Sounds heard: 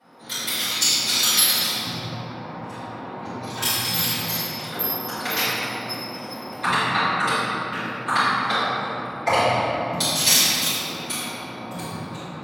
keyboard typing, keychain